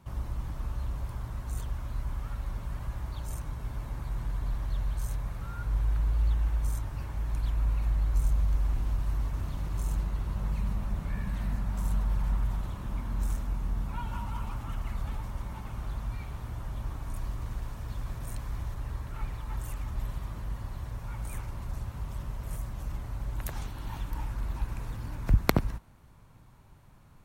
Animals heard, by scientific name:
Chorthippus brunneus